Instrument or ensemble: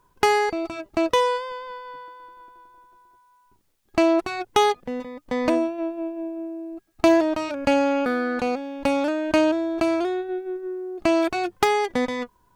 acoustic guitar